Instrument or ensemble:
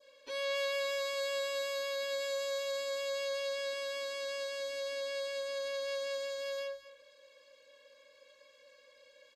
violin